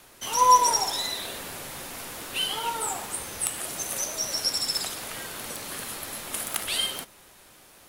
Macaco no nascer do sol em Campos do Jordão - TCC Adentro
Captado durante as gravações do TCC "Adentro" pela aluna Bianca Martini. Gravado com um celular modelo Samsung Galaxy J1
"Na segunda diária do meu tcc eu acordei mais cedo por que estava afim de ver o nascer do sol. E ai perto das cinco da manhã comecei a ouvir uns sons de macacos bem próximos da casa aonde estávamos ficando e decidi ir la ver. Quando cheguei vi um macaco bem em cima de uma arvore, ele emitia um som forte muito bonito, mas de arrepiar. Infelizmente estava sem o gravador, mas para não perder decidi aproveitar o gravador do celular mesmo!"
ape, senac, monkey, natureza